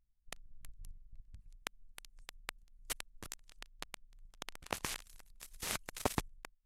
Vinyl - 45RPM - Start 2
Stylus placed on 45RPM record.